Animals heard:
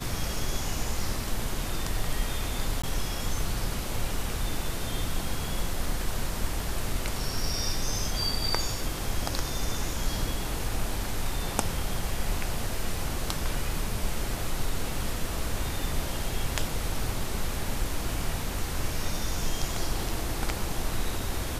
Black-capped Chickadee, Black-throated Green Warbler, Brown Creeper, Northern Parula